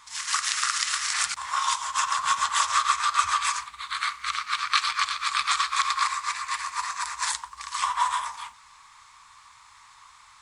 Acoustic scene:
restroom